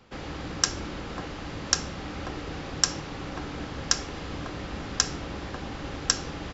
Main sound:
valve